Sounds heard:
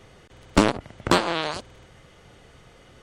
fart